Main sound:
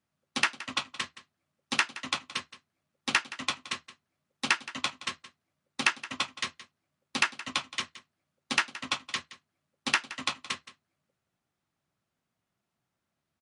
clapping